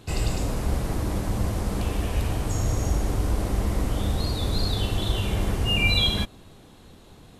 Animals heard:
Veery, Wood Thrush